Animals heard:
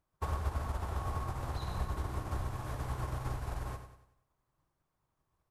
American Robin